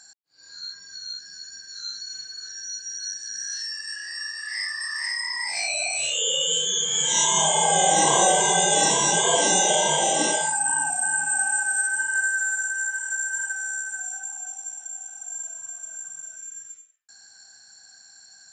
Tone Shift
Swelling/morphing bright metallic sound. "Swirling" character with vocal-like moving lower formants
bright, voice, swirl, metallic, swell